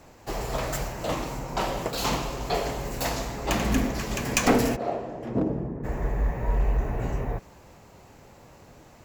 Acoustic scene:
elevator